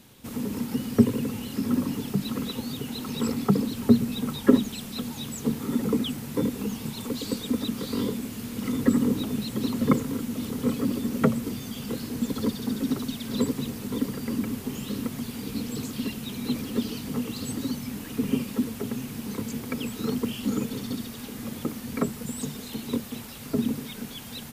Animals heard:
Red-cheeked Cordonbleu, Scarlet-chested Sunbird